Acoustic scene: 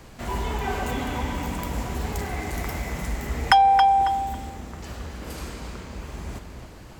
subway station